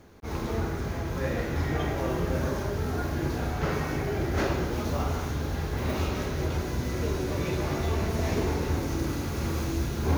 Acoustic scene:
restaurant